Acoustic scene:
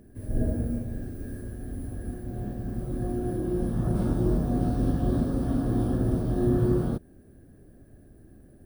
elevator